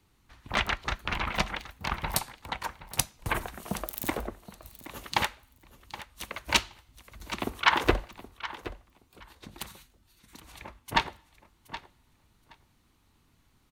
Page Turning
Turning pages in a largish book (dictionary); slow turns, quick turns, flipping through the pages, etc.
Recorded on an iPhone 6s; minimal noise-reduction applied (in Adobe Audition).